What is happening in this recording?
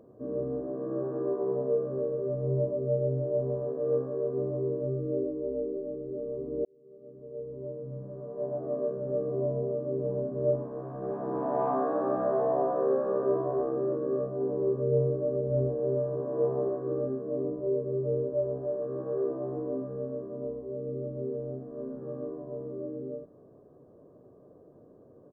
An ideal dark, spooky, athospheric backing track